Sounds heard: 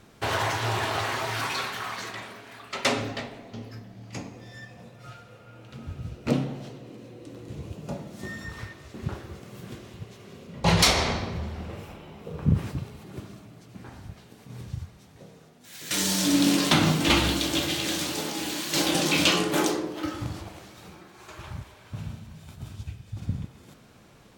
door open close, footsteps, running water, toilet flushing